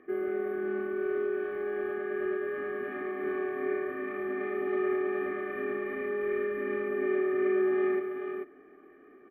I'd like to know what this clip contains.
A sound made with serum